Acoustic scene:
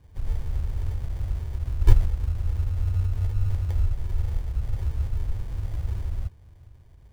park